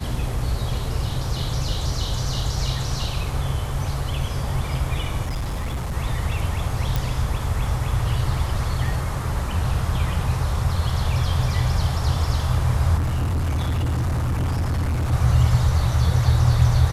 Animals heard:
Gray Catbird, Northern Cardinal, Ovenbird